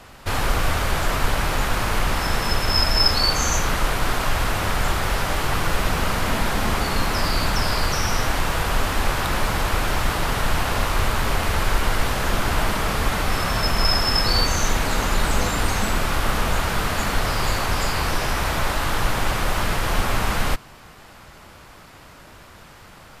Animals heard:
Black-throated Blue Warbler, Black-throated Green Warbler, Blackburnian Warbler, Ovenbird